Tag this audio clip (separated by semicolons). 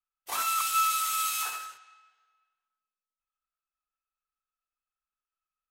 mech; machinery; robot; machine; hydraulic